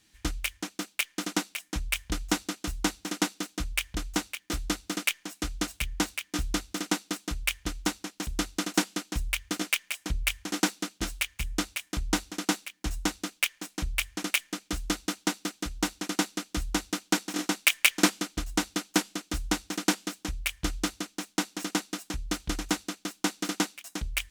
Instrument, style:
drum kit, latin